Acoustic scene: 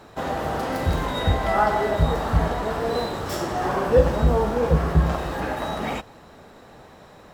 subway station